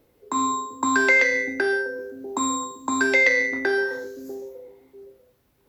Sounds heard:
phone ringing